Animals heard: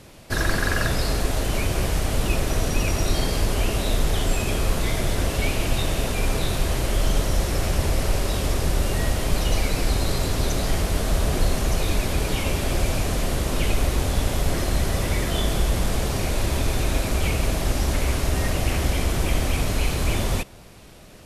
Common Yellowthroat, Gray Catbird, Great Crested Flycatcher, Song Sparrow, unidentified bird